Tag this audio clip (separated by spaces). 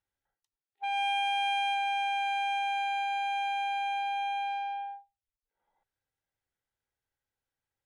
alto G5 good-sounds multisample neumann-U87 sax single-note